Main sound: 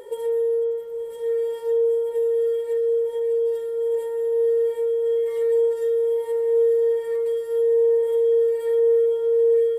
singing